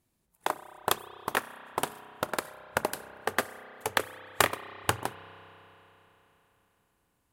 Cigarette pack dropped
pack of cigarettes dropped on wood table